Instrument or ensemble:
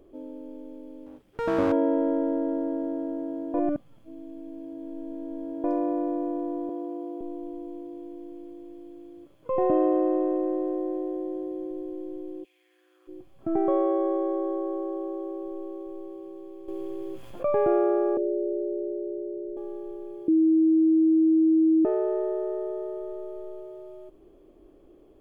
electric guitar